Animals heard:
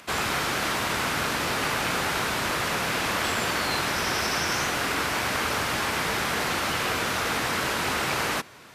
Black-throated Blue Warbler